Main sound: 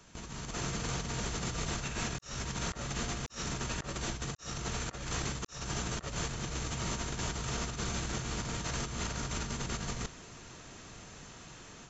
valve